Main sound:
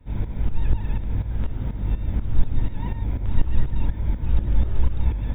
mosquito